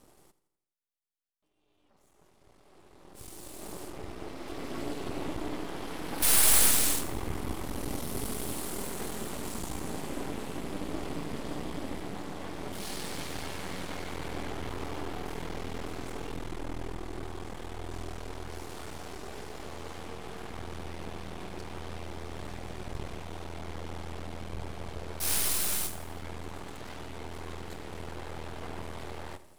Recording of a train arriving at a station, remaining in the station and then leaving. Note- There is some minor wind noise.
This recording took place in November of 2015 at Meadowhall train station. Recorded with a ZOOM H2next portable mic.